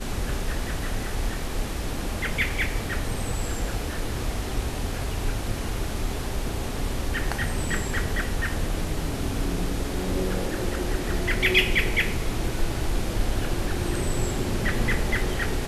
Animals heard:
American Robin